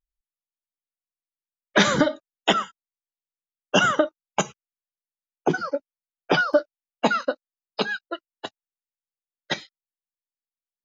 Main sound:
cough